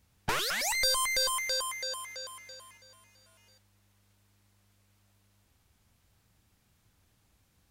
comet high C portamento from low F
A portamento slide from the lowest key (F) to the highest (C) on the comet program from Yamaha pss170
comet, portamento